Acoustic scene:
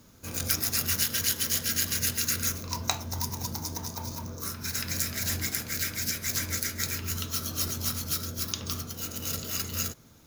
restroom